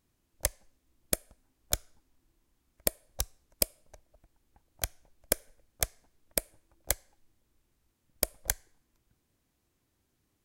Toggling on and off a small metal switch. Recorded with AT4021s into a Modified Marantz PMD661.
button, click, foley, sound-effect, switch, toggle